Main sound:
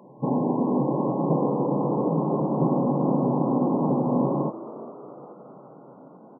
slide rail